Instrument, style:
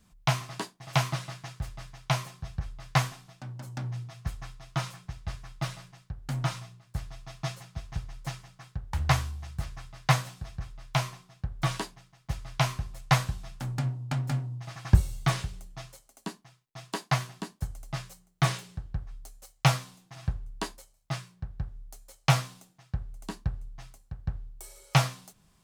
drum kit, rock